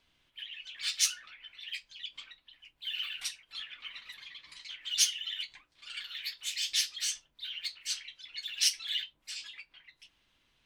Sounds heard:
chirp and tweet, bird vocalization and bird call and bird song, bird, wild animals, animal